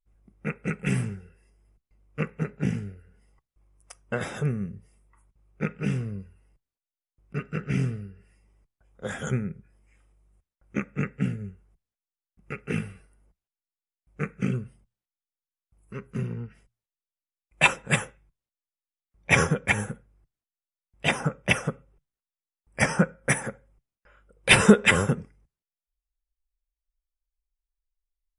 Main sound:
cough